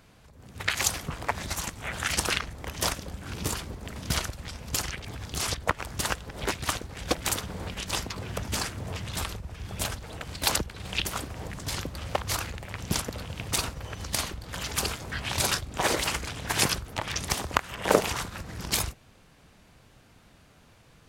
Footsteps Walking Boot Mud and Twigs
A selection of short walking boot sounds. Recorded with a Sennheiser MKH416 Shotgun microphone.
cracking, foley, footsteps, mud, outdoors, sfx, squelch, twigs, walkingboots